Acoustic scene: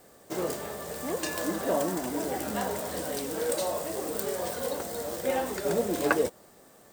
restaurant